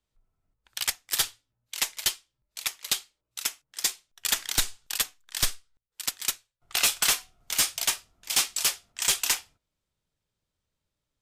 Cycling the pump action on a shotgun. The audio is very generic and could even be used for a pistol action cycle.
Recorded on a Blue Yeti Microphone through Audacity at 16bit 44000Hz.